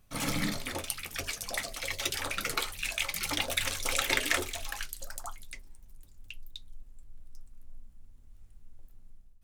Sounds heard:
bathtub (filling or washing), water tap and faucet, domestic sounds and home sounds